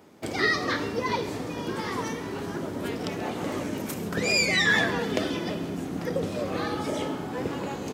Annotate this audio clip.
Sitting on a playground at Lausitzer Platz in Kreuzberg, Berlin.
Recorded with Zoom H2. Edited with Audacity.